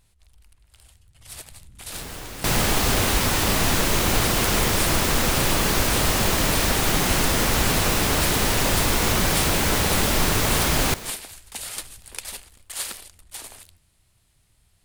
footsteps - leaves 01
Walking through leaves with the microphone held to my feet.
autumn, crunch, crunching, dry-leaves, feet, footsteps, leaves, outdoors, outside, steps, walk, walking